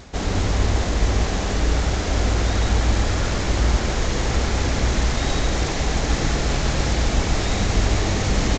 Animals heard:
Eastern Wood-Pewee